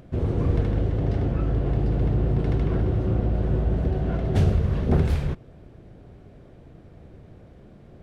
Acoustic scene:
bus